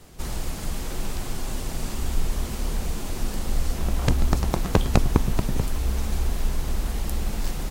fire match
sound of a scratched on box match burning with fire
burning, fire, light, match, matches